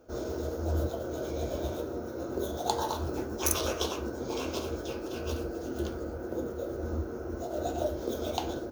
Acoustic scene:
restroom